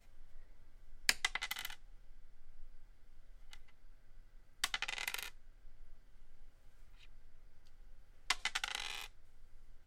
4-Sided Die Rolled on Wood Table
A plastic 4-sided die rolled on a wooden table.
wood, die